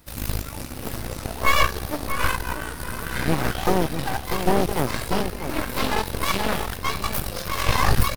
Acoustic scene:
park